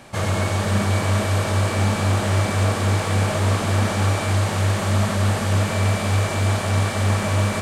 A hand dryer in a restroom, somewhere in GB. Microphone is stationary. More low frequencies.